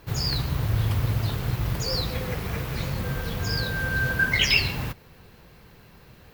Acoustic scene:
park